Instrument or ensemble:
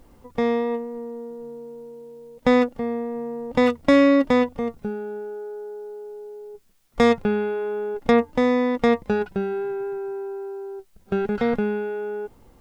acoustic guitar